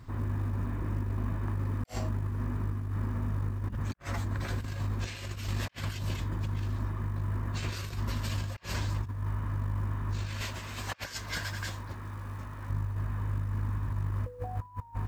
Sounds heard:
light switch, phone ringing